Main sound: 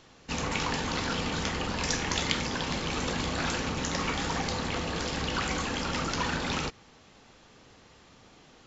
pump